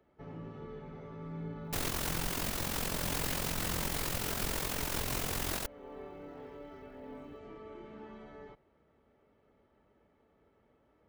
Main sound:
violin